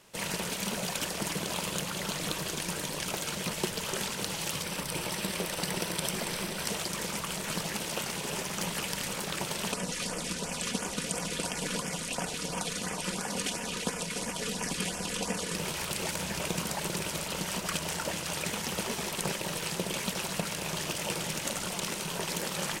Leak in Dam
dam, creek, leak, river, water, stream, drain, outdoor